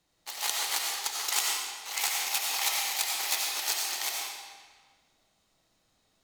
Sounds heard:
rattle